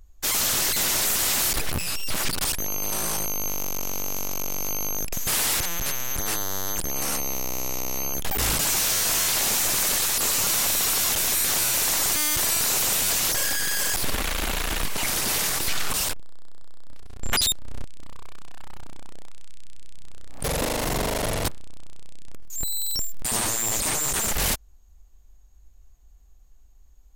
Audio glitching noise sample
Mono noise. Was made by processing raw data in the wrong format.
Glitch, Noise, Computer